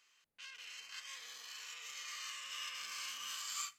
Fork scraping metal sound, like nails scraping sound, recorded with tascamDR07